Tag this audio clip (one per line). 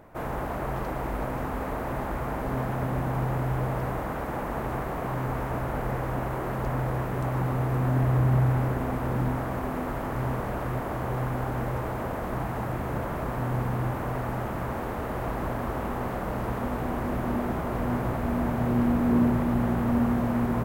night
plane